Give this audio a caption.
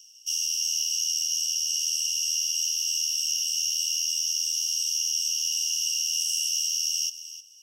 The sound of a suburban summer night in Cincinnati, Ohio where you can hear crickets (rather loud) with some faint hum of traffic off in the distance.
ADPP, ambience, cityscape, crickets, dark, evening, field, general-noise, night, recording, suburbs, summer